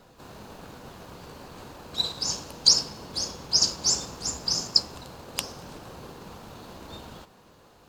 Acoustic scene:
park